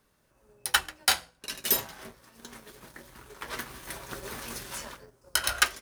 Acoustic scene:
kitchen